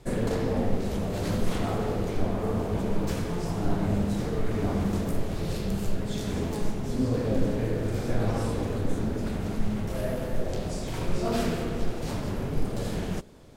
art gallery
I made this recording sitting in the center of a small gallery. You can hear people chattering, the sound of the room, and a woman blowing her nose. This recording was made at Matthew Marks Gallery in New York, NY, USA on the afternoon of 25 March 2008 with a Zoom H4. Light post-production work done in Peak.
ambience, new-york-city